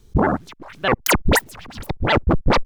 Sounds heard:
scratching (performance technique), musical instrument, music